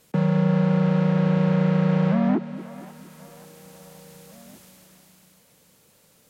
analog tape test tone from cassette 1995
While going though old tapes, I found this little gem. Very interesting test tone on tape.